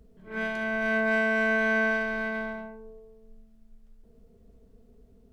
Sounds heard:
bowed string instrument, musical instrument, music